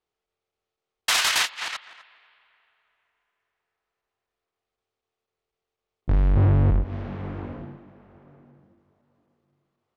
12 analog sounding impacts. Made with Monark & Dub Machines in Ableton Live.